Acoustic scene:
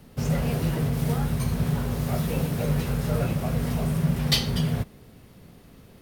restaurant